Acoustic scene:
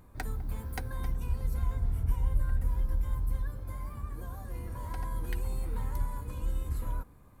car